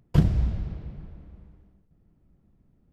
Large drum strike, suitable for film, film score, trailer and musical tracks.
Made by closing a car door in an empty underground parking, with some eq and dynamics processing.
drum, film, large, movie, strike, trailer